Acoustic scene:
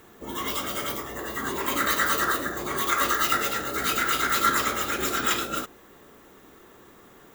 restroom